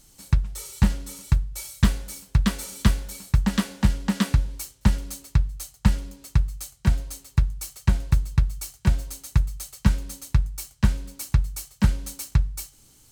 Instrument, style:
drum kit, dance